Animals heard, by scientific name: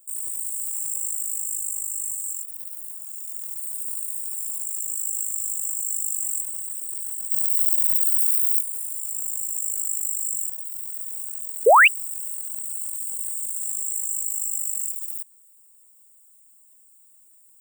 Conocephalus fuscus